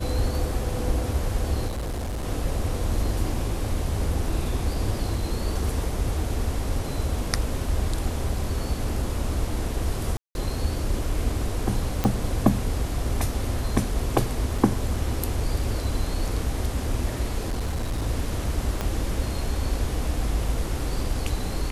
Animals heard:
Eastern Wood-Pewee